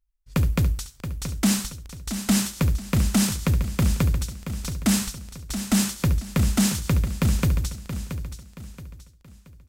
dubstep loop epic 140BPM
140BPM, loop, epic, dubstep